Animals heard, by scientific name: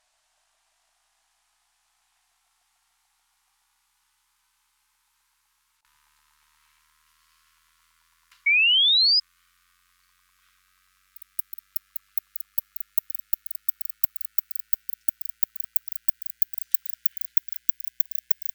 Barbitistes kaltenbachi